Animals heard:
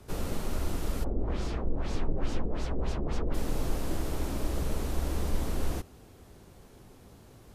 American Crow